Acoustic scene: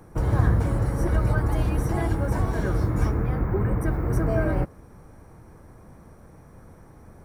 car